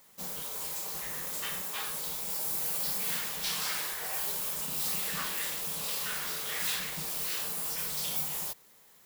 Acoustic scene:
restroom